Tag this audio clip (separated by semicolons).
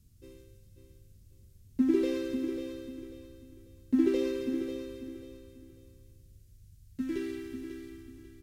chord; harp; synth